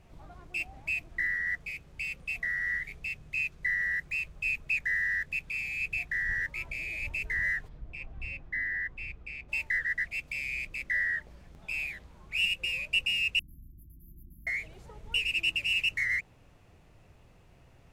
ambi - whistle
Whistle used in carnaval processions and some samba dances.
Rio, whistle, de